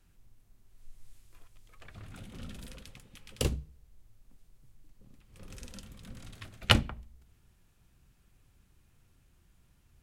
This is the sound of me opening and closing my heavy dresser drawer.
heavy, dresser, drawer